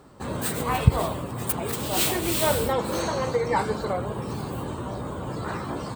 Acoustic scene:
park